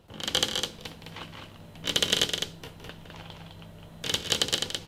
Creaking floorboards 01
Creak, Floor-boards, Sound